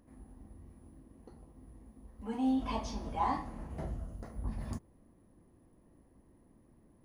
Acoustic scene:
elevator